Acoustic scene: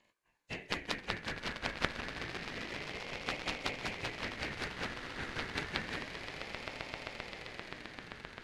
kitchen